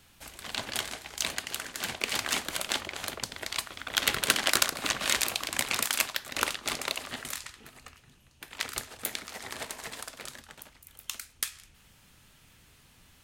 the sound of a cat food bag and then when pouring the food on a plastic plate